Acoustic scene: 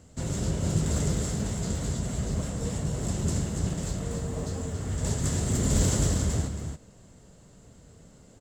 bus